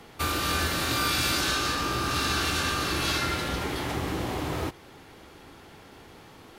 Smaller bench saw with wood dust extractor
I recorded these sounds whilst repairing a theatrical doorbell box. I used my old Edirol R09.
bench-saw, carpentry, saw, Industrial, electrical-machinery, wood-dust, extractor, sawdust